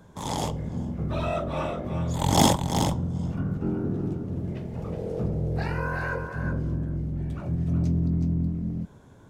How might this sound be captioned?
Weird Session Track1
This is how a band rehearsal sounds through a ring modulator....
crazy, fx, modulator, people, ring, weird